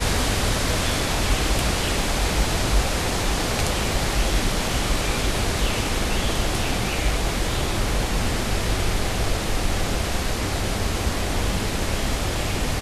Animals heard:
Scarlet Tanager